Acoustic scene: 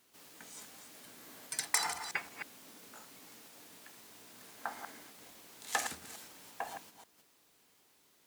kitchen